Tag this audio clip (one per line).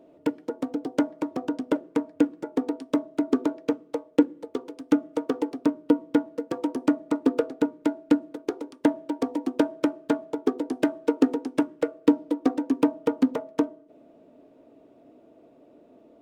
environmental-sounds-research
percussion
drum
bongo